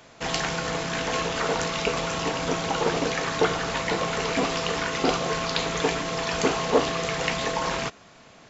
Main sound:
pump